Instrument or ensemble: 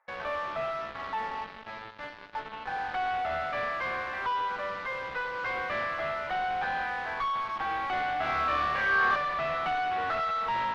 solo piano